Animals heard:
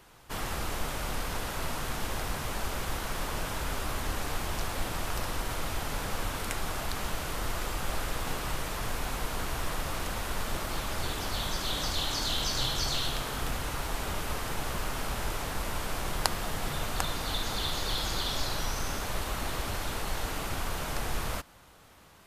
Black-throated Blue Warbler, Ovenbird